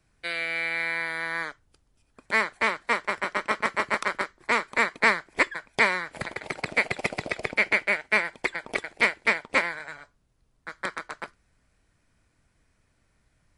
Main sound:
sheep or goat bleat